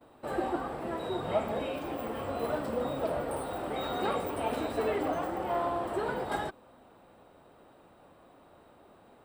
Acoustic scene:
subway station